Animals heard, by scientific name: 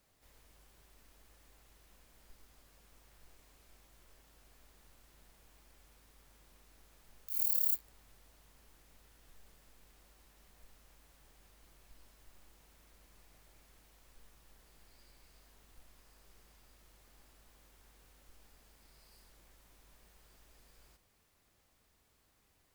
Rhacocleis germanica